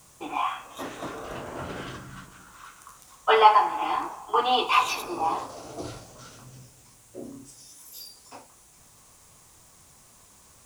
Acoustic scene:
elevator